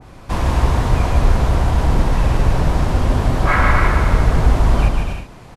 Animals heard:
Great Blue Heron